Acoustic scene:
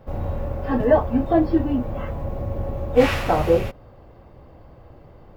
bus